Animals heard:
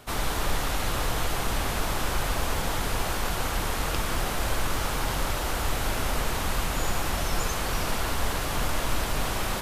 Brown Creeper